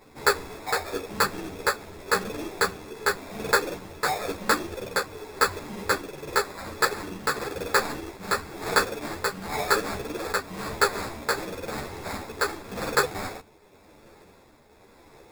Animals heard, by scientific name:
Boana albomarginata, Boana faber